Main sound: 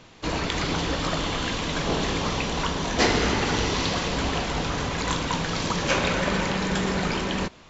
pump